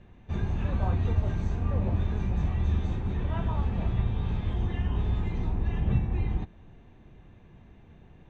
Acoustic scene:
bus